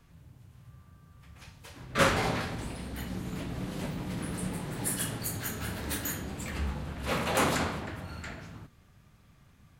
Goods lift door closing
lift, doors, opening, door, goods-lift